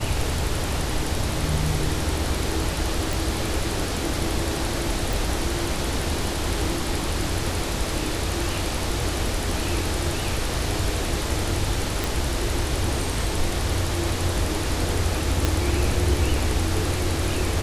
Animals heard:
American Robin